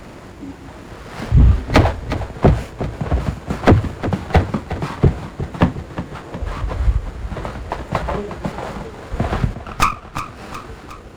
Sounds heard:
footsteps, light switch